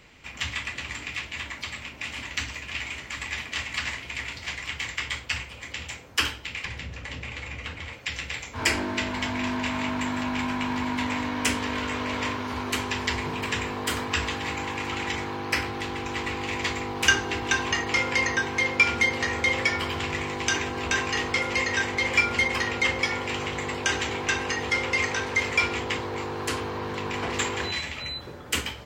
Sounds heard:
coffee machine, keyboard typing, phone ringing